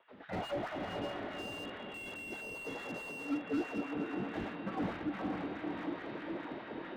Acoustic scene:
subway station